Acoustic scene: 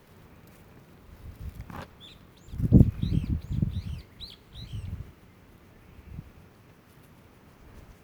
park